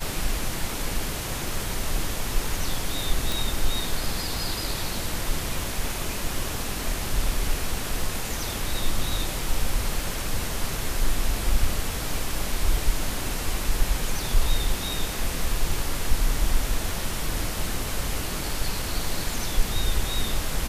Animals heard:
Mountain Chickadee, Yellow-rumped Warbler